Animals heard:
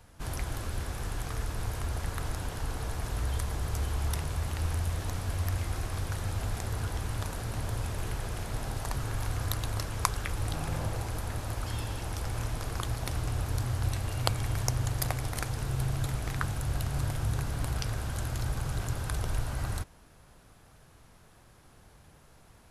Yellow-bellied Sapsucker